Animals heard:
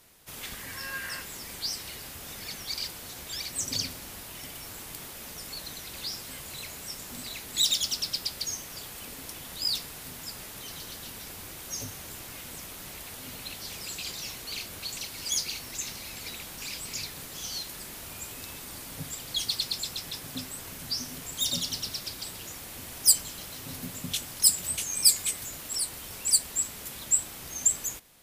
Baglafecht Weaver, Red-headed Weaver, Speckled Mousebird